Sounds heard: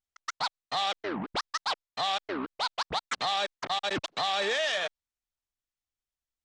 scratching (performance technique), musical instrument, music